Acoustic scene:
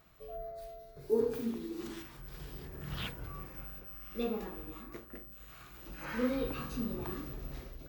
elevator